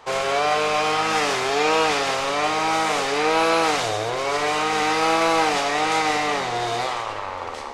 Brushcutter in action
As I walked through the woods, I heard a brushcutter, and when I got closer I recorded some of the sound.
Equipment used
Recorder Zoom H4n pro
Microphone Sennheiser shotgun MKE 600
Triton Audio FetHead(no phantom thru)
Rycote Classic-softie windscreen
Wavelab
brush, brushcutter, brush-saw, bensin, string-trimmer, graas, forestry, machine, string, saw, busch-wood, forest-machine